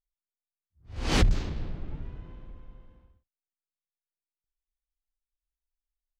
Cinematic Woosh SFX-012
Cinematic Woosh effect,is perfect for cinematic uses,video games.
Effects recorded from the field.
Recording gear-Zoom h6 and Microphone - RØDE NTG5
REAPER DAW - audio processing
sound, riser, indent, swoosh, implosion, stinger, industrial, movement, trailer, effect, video, thud, boom, cinematic, sub, reveal, metal, deep, whoosh, transition, epic, hit, game, bass, gameplay, sweep, tension, explosion, impact, logo